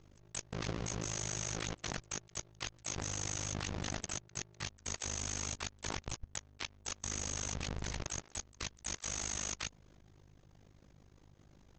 circuit bent keyboard
bent, circuit